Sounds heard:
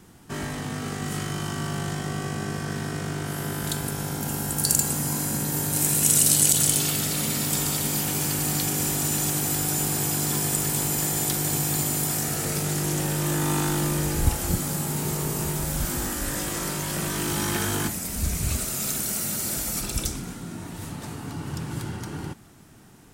coffee machine, microwave, running water